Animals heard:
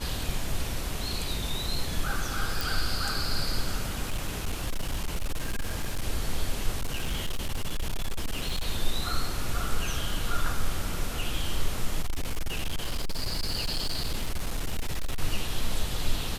American Crow, Blue Jay, Eastern Wood pewee, Ovenbird, Pine Warbler, Red-eyed Vireo